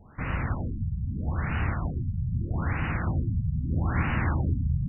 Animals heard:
Eastern Towhee